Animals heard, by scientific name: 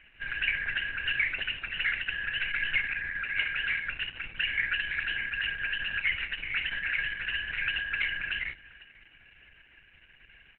Leptodactylus podicipinus, Pithecopus azureus